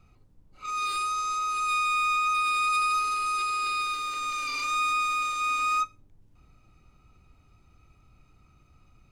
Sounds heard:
bowed string instrument, musical instrument, music